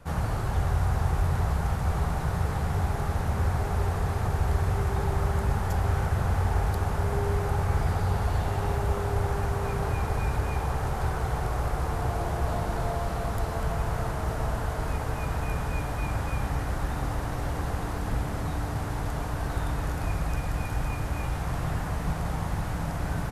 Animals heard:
Tufted Titmouse